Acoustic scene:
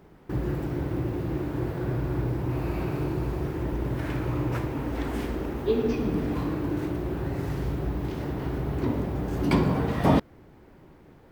elevator